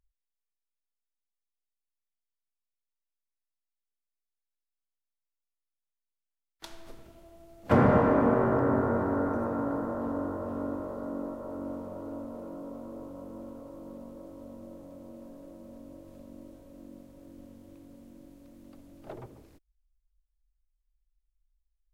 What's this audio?
Old piano out of tune. In the house inhabitated Galatzó (Mallorca). The house were lives -people said- the gost of the Comte Mal.
music, piano